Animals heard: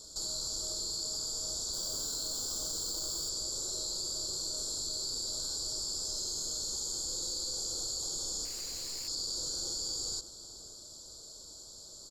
Tawny-bellied Screech-Owl